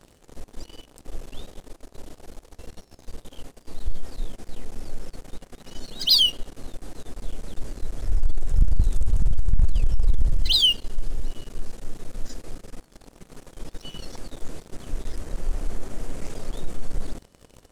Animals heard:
Eurasian Skylark, Hawaii Amakihi